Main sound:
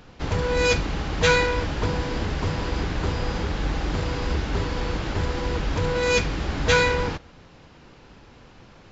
slide rail